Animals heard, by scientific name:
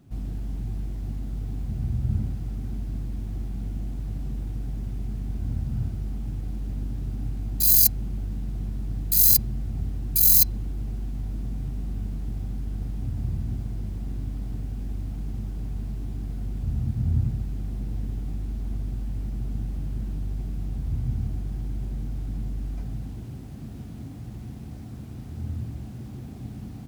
Rhacocleis germanica